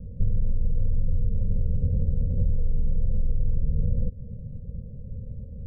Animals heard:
Eurasian Skylark